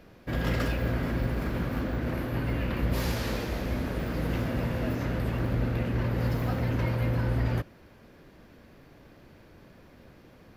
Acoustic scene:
subway station